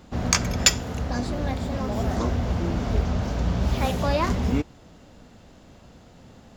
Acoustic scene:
restaurant